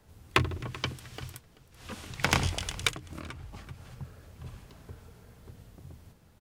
chair sitting 3
By request.
Foley sounds of person sitting in a wooden and canvas folding chair. 3 of 8. You may catch some clothing noises if you boost the levels.
AKG condenser microphone M-Audio Delta AP
chair, creek, foley, wood